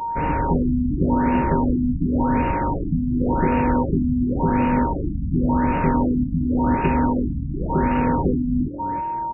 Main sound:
slide rail